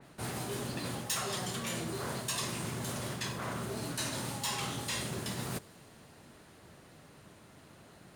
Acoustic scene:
restaurant